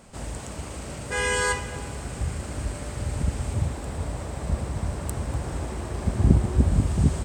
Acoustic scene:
street